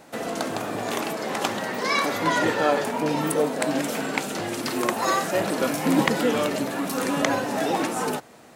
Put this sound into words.
ljubljana musicians1
Musicians playing near the Butcher's bridge in Ljubljana. Spetember 2012.
Ljubljana, musicians